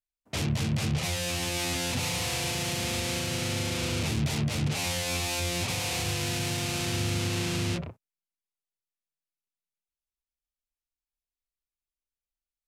Metal Guitar Loops All but number 4 need to be trimmed in this pack. they are all 130 BPM 440 A with the low E dropped to D